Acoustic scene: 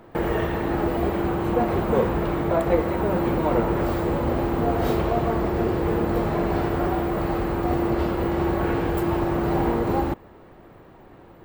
crowded indoor